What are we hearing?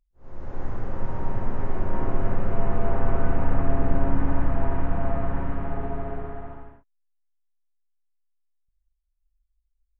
Nightmare Atmosphere
A dark atmosphere made in FL Studio. I basically took a dark atmosphere I made from manipulating a drum and processed it further to become this atmosphere. Add your own reverb :)
atmosphere, dark, deep, drone, haunting, horror, spooky, suspense